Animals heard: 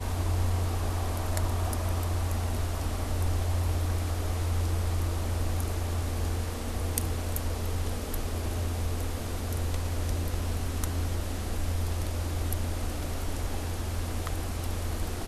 Canada Goose